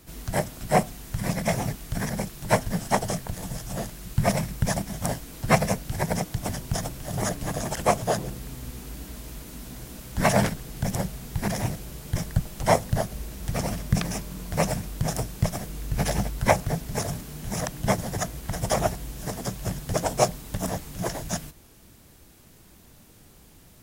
Writing with Fountain Pen Nib
Writing lines from a few poems on a fountain pen nib on thick paper. Recorded with a Shure SM57 through Roland R-26.
pen, writer, scribble